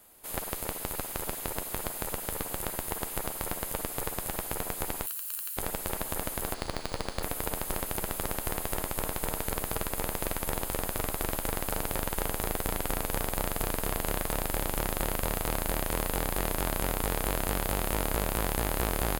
VCS3 Sound 9
Sounds made with the legendary VCS3 synthesizer in the Lindblad Studio at Gothenborg Academy of Music and Drama, 2011.11.06.
Analog-Noise, Analog-Synth, Modular-Synth, Spring-Reverb, VCS3